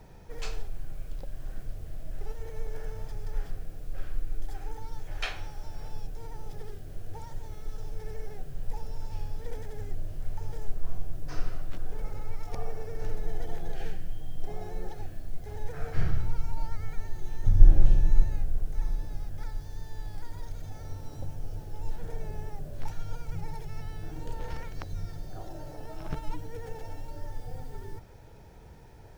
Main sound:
mosquito